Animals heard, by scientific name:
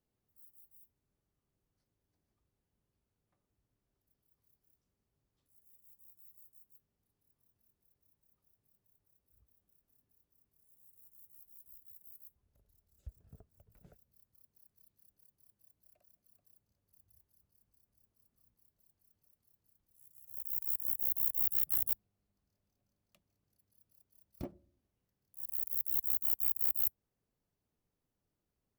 Bicolorana bicolor